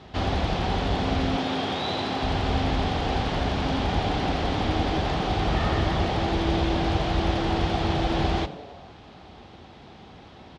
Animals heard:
Eastern Wood-Pewee